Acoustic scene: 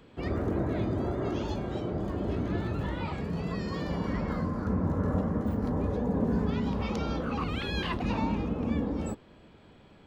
residential area